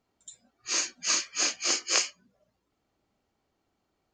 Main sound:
sniff